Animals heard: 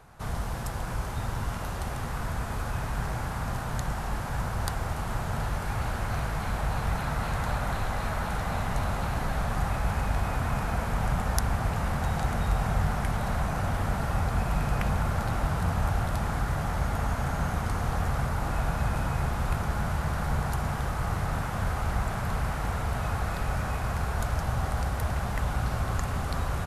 Song Sparrow, Tufted Titmouse